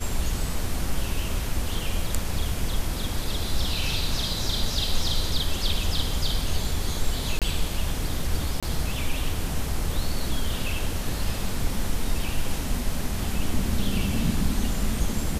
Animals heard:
Blackburnian Warbler, Eastern Wood pewee, Ovenbird, Red-eyed Vireo